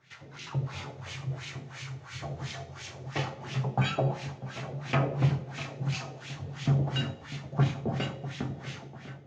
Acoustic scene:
kitchen